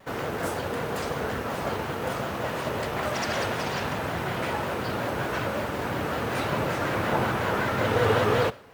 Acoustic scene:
residential area